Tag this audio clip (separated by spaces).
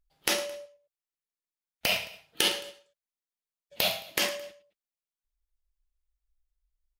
clicks bathroom-light pullswitch